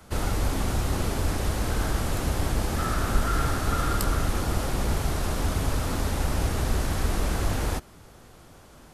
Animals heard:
American Crow